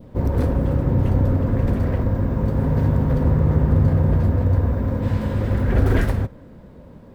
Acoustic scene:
bus